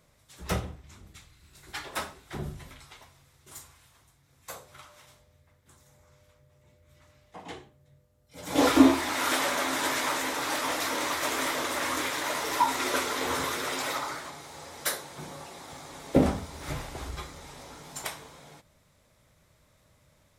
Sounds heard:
door open close, footsteps, light switch, toilet flushing